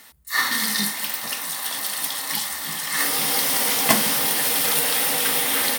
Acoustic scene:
restroom